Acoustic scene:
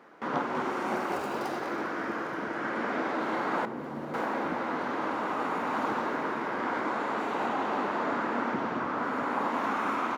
street